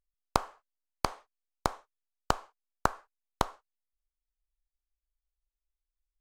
bowling pins stereo
recorded myself knocking a couple bowling pins together in my garage.
Nady SCM-2090
Focusrite Saffire Pro 24 interface/preamp
MacBook Pro
normalized in Soundtrack Pro
no other processing
snare, pins, bowling